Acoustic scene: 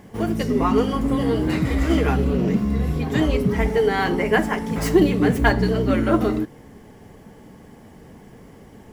crowded indoor